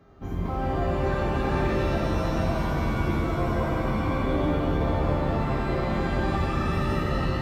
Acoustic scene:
car